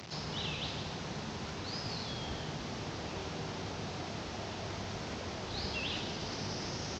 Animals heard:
Eastern Wood pewee, Northern Parula, Red-eyed Vireo